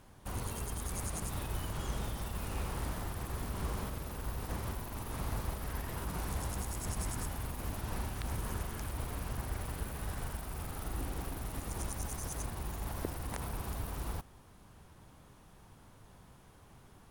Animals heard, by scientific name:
Pseudochorthippus parallelus